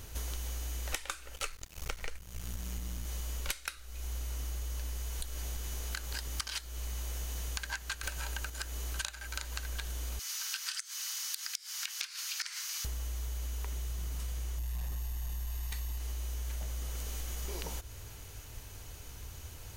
Bolt Action rifle handling
An old Eastern European .22 training rifle being handled. I used a small desktop mic (not sure of the brand name, but it was pretty cheap), recording directly into my computer. Recorded in a small room. Cocking, dry-firing, magazine removal/insertion, etc. included on the recording.